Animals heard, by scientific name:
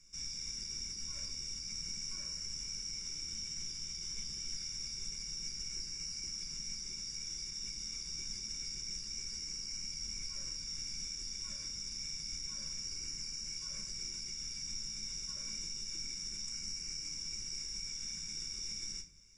Dendropsophus cruzi, Physalaemus cuvieri